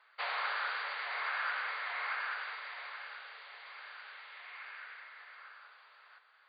digifishmusic Eastern Whipbird 4X Slower channelshots-rwrk
remix of "Eastern Whipbird 4X Slower" added by digifishmusic.
accelerate, edit, stereo fx, delay, filter, reverb